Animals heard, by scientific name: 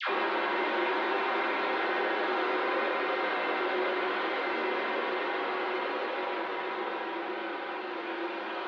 Bicolorana bicolor